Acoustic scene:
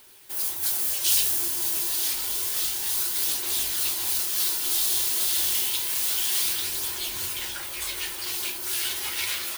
restroom